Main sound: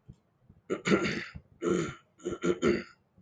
throat clearing